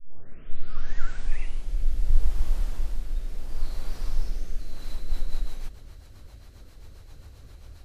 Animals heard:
Black-throated Blue Warbler, Red-eyed Vireo, Winter Wren